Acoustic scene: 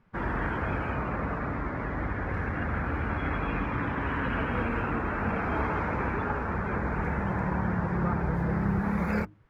street